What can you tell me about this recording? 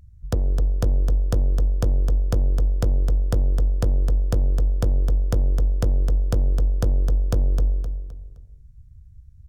hard beat 4x4 techno
606, 808, beat, bounce, dance, dj, driving, drum, electronic, food, hard, hit, house, kick, loop, mash, pound, pump, synth, techno, thump, trance